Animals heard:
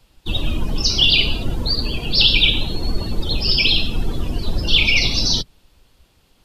Eastern Wood pewee, Ovenbird, Red-eyed Vireo